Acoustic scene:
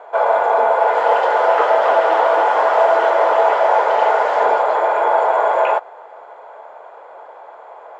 restroom